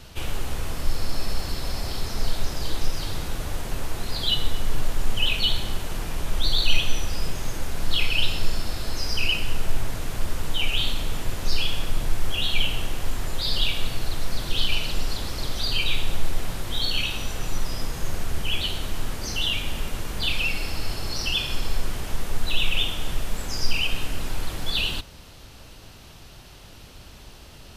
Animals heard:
Black-throated Green Warbler, Ovenbird, Pine Warbler, Red-eyed Vireo